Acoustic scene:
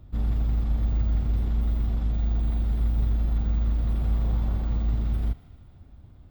bus